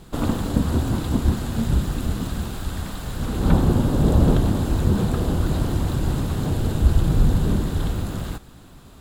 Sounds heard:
thunder, rain, water, thunderstorm